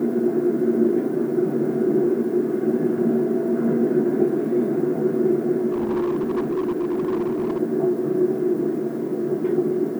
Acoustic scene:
subway